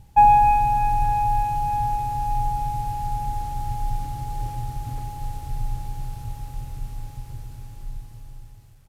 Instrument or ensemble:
grand piano